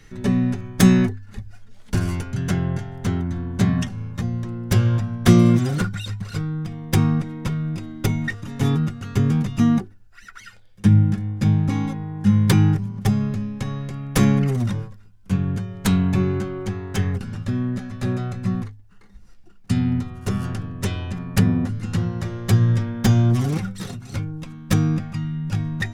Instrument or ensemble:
acoustic guitar